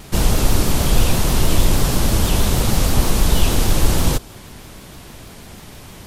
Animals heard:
Red-eyed Vireo